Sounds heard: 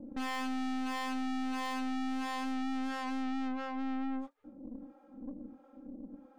wind instrument and woodwind instrument, musical instrument, music